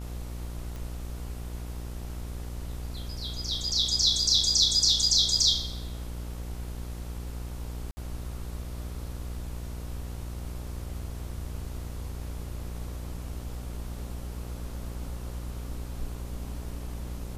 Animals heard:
Ovenbird